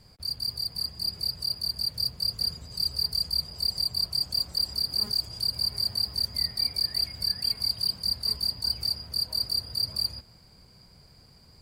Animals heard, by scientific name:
Gryllus campestris